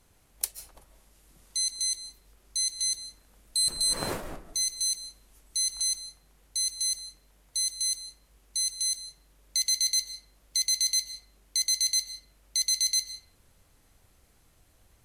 CasioLC-DM-550
Testing sound recorded by Olympus DM-550 with Low sensitive microphone
low, recording, alarm, clock, sample, compresion, olympus, DM-550